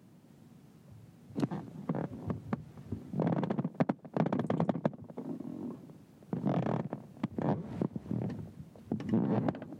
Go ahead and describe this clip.
Noise of making comfortable in car seats.